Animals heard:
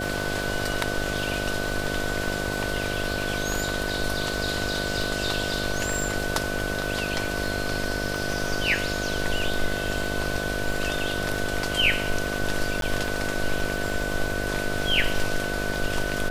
Black-throated Blue Warbler, Cedar Waxwing, Chestnut-sided Warbler, Ovenbird, Red-eyed Vireo, Veery, Wood Thrush